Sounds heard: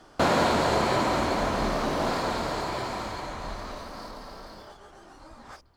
engine